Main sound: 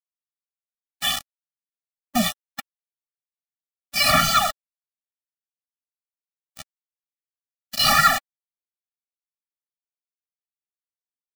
sneeze